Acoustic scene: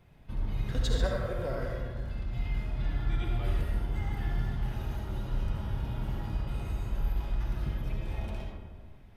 car